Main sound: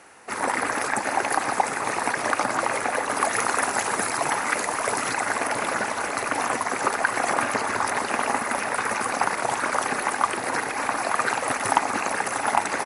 stream or river